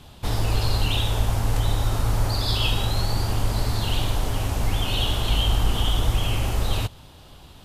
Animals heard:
Eastern Wood pewee, Red-eyed Vireo, Scarlet Tanager